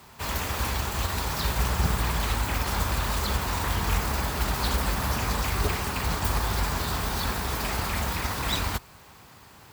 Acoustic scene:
park